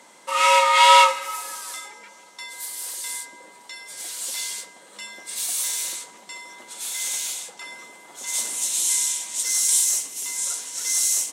A train whistle from a locomotive, recorded with a Sony Ericosson Xperia Arc
train, railroad, horn